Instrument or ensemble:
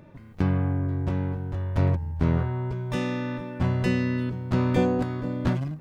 acoustic guitar